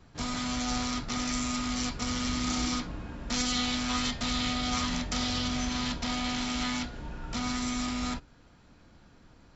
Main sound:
slide rail